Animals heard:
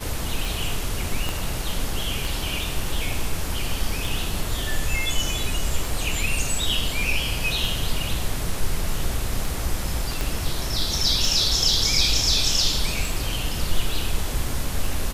Blackburnian Warbler, Hermit Thrush, Ovenbird, Red-eyed Vireo, Scarlet Tanager